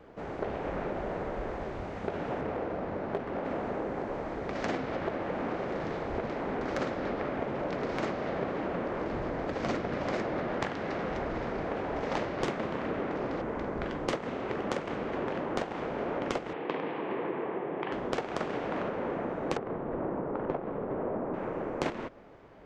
Shanghai Fireworks
Fireworks recorded at ear-level from the 25th floor of a high-rise building during the week long barrage of the Chinese New Year Holiday. Shanghai, China
bang, barrage, celebration, China, Chinese, crack, explode, explosion, festival, fire, firework, fireworks, holiday, loud, new-year, rocket, Shanghai, sparks, Spring-Festival